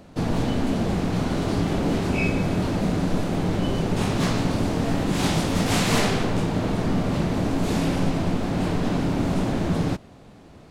Ica Maxi, frysdiskar
The sound of some freezers at the local food store.
affair, freezer